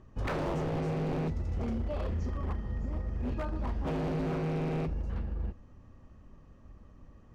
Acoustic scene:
bus